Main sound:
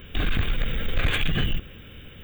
mosquito